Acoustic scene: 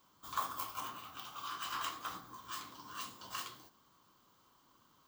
restroom